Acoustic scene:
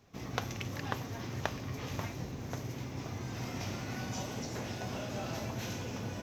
crowded indoor